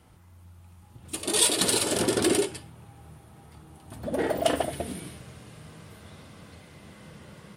open the window
The window made of alumni and it's a little heavy because of double-glazed.
Recording by MIUI HM 1W.
room, windows